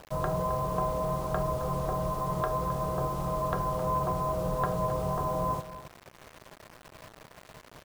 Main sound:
valve